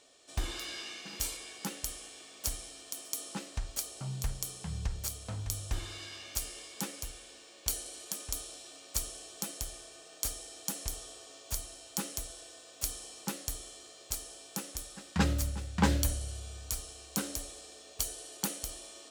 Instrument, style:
drum kit, jazz